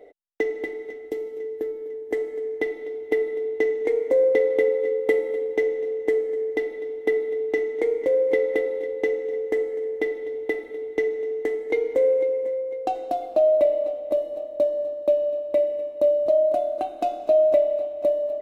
Mistery keys
Short mistery melody
enigma, keys, loop, mystique